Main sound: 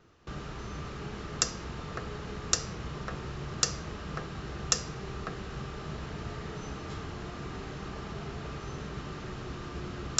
valve